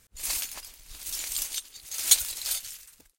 Broken glass contained in a felt cloth. Shuffled as cloth was gathered. Close miked with Rode NT-5s in X-Y configuration. Trimmed, DC removed, and normalized to -6 dB.
glass, broken, shuffle